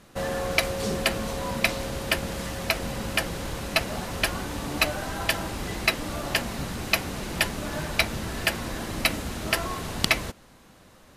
Chimes and ticking of an antique wood, glass, and metal Seikosha brand schoolroom clock (ca. 1910 or earlier). Background noise is audible in this clip (distant voices, television).